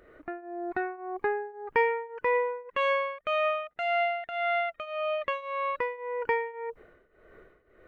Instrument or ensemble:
electric guitar